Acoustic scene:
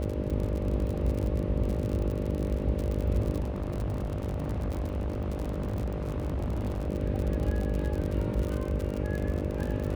subway